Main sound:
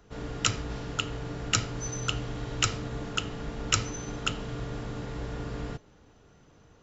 valve